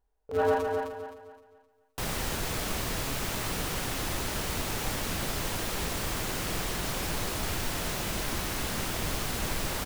Sound from phone sample pack vocoded with analogx using ufomonoA4 as the carrier. Delay added with Cool Edit.
processed, delay, voice